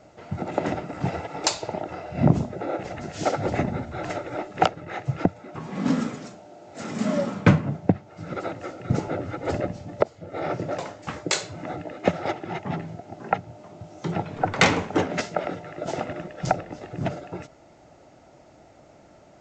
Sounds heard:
door open close, footsteps, light switch, wardrobe drawer open close